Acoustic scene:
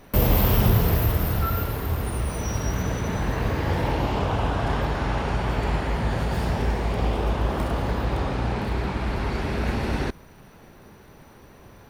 street